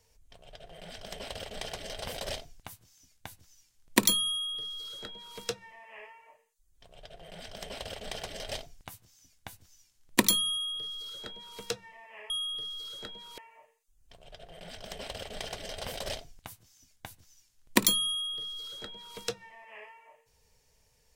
34 hn catmachine
Funny machine sound; machine to make cats to scare rats away without an actual cat. Made with a stapler, a water bottle, a wrench a paper trimmer and a voice imitating a cat.
funny-machine, cat, machine